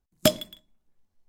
opening the flip-top closure of a 1 litre beer bottle
recorded during the recording of a podcast
with a beyerdynamic dt 297 mk2 headset